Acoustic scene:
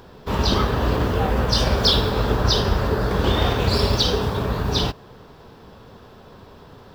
residential area